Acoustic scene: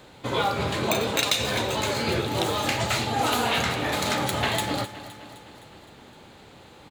restaurant